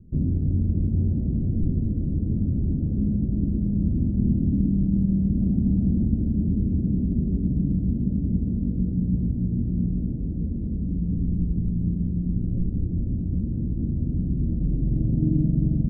Traffic ambience recorded at Haridwar, India. Indistinct children and people chatter also can be heard.